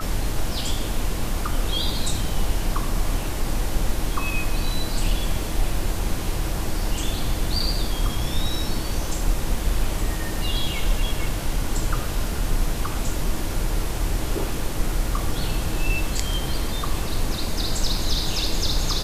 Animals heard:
Black-throated Green Warbler, Eastern Wood pewee, Hermit Thrush, Ovenbird, Red-eyed Vireo